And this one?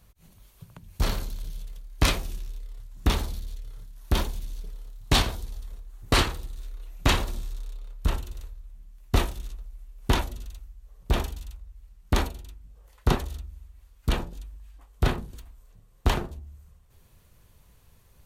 Made this sound only using my hands to bang the downstairs window at a bookstore called Nerman's Books and Collectibles on Osborne Street.